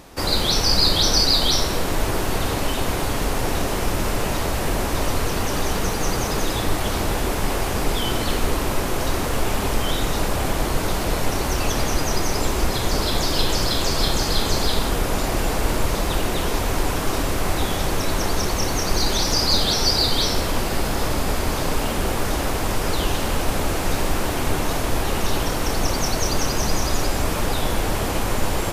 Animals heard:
Blue-headed Vireo, Common Yellowthroat, Golden-crowned Kinglet, Ovenbird, Yellow-rumped Warbler